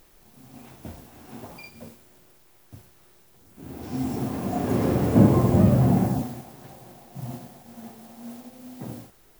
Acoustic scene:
elevator